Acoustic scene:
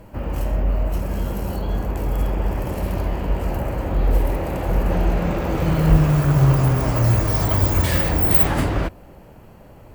street